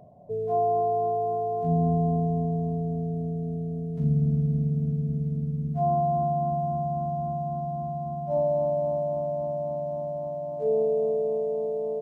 Yamaha PSS-370 - Sounds Row 4 - 11
Recordings of a Yamaha PSS-370 keyboard with built-in FM-synthesizer
Yamaha, Keyboard, PSS-370, FM-synthesizer